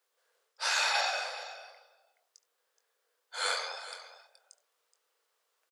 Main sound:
sigh